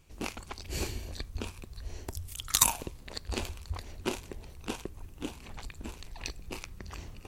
A person chewing some potato chips. Una persona masticando papitas o botana de papas fritas.